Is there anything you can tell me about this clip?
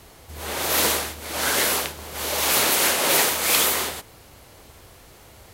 walking slipper fabric rhythm
hiking with slippery fabric coat
clothing, fabric, polyester, rhythmic, slippery